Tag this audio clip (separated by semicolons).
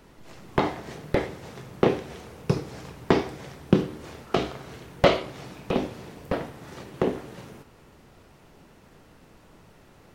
Footsteps; Walk